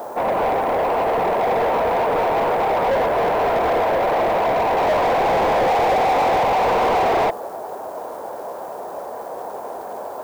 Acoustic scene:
street